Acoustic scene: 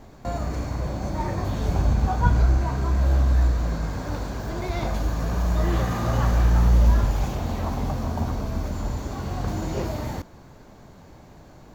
street